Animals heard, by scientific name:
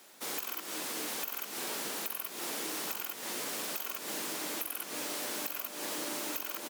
Pachytrachis gracilis